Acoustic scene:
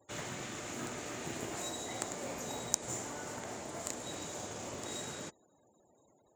subway station